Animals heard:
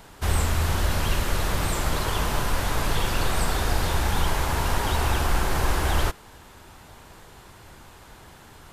Ovenbird, Red-eyed Vireo